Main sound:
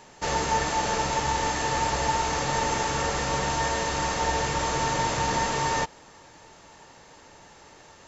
fan